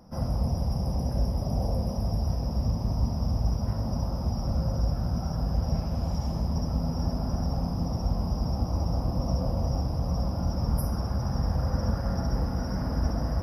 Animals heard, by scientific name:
Microcentrum rhombifolium